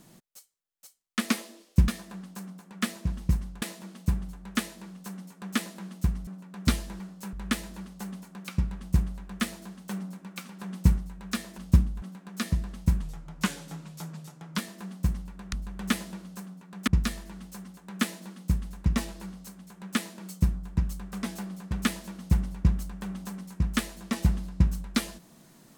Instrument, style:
drum kit, rock